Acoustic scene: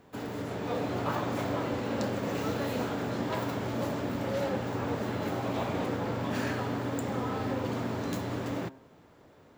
subway station